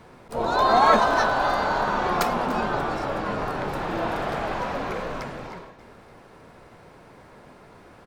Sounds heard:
crowd, human group actions